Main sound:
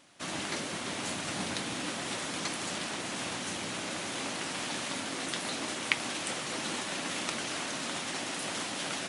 rain